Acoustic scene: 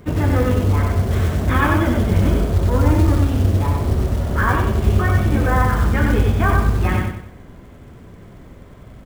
bus